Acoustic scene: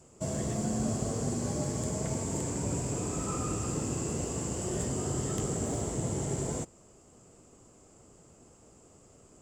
subway